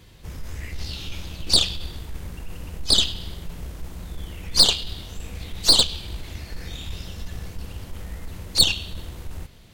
Morning Birdsong, Spain
Plenty of birds singing in an urban environment before anyone else wakes up. There is a very faint background hum from the pool pumps.
A few miles from Murcia City, Murcia, Spain.
Recorded on a Zoom H1 with internal mics.